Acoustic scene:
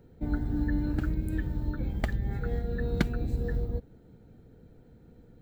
car